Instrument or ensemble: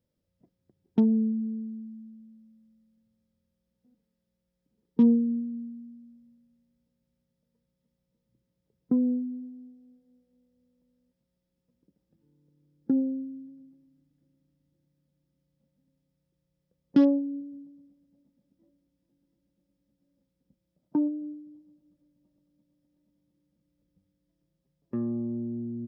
electric guitar